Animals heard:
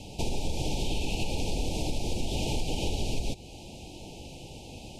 American Crow, Red-eyed Vireo